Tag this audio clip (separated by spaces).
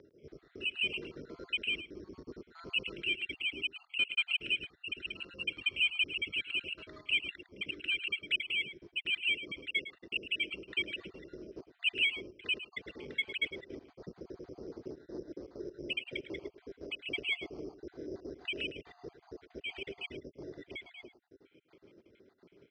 greater-yellowlegs tringa-melanoleuca